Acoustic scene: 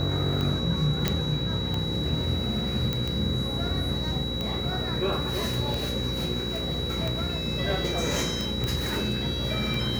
cafe